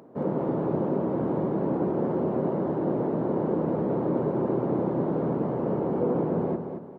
bow navy ambience
ambiance in the bow of a navy ship at the night, traveling at the sea